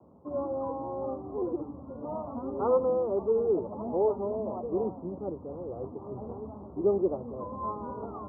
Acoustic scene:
park